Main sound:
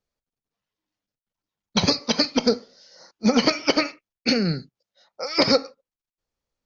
cough